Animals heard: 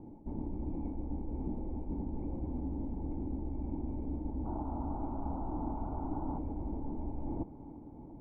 Eastern Wood pewee, Red-eyed Vireo